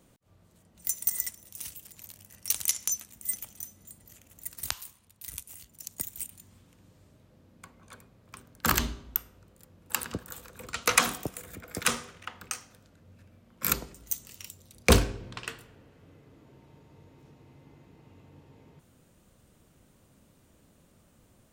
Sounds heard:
door open close, keychain